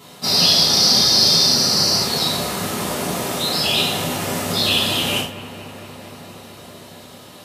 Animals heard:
Chipping Sparrow, Red-eyed Vireo